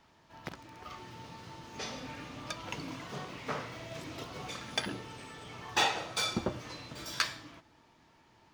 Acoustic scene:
restaurant